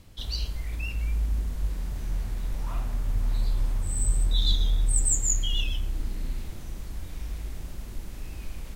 The ambient sounds of an urban garden.